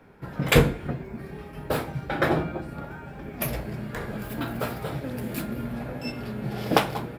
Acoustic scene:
cafe